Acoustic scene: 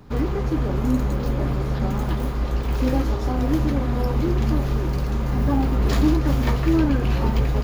crowded indoor